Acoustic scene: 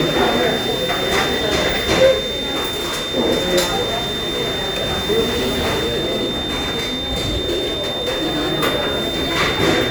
crowded indoor